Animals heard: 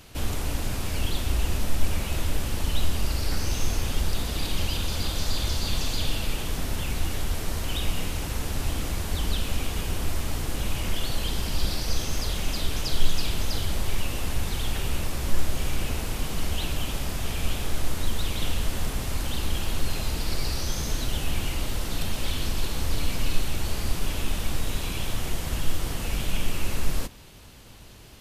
Black-throated Blue Warbler, Eastern Wood pewee, Ovenbird, Red-eyed Vireo